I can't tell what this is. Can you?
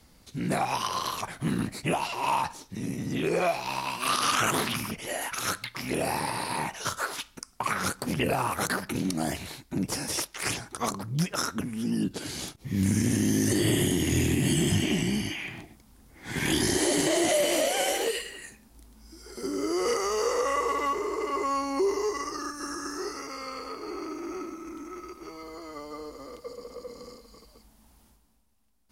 Sound effects of classic Zombie, homage to George A. Romero.